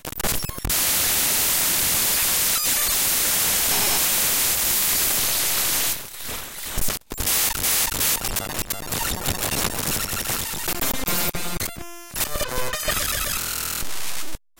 created by importing raw data into sony sound forge and then re-exporting as an audio file.
clicks, glitches, data, raw, harsh